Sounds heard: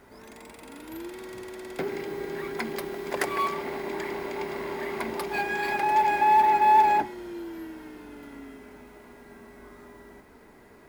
printer, mechanisms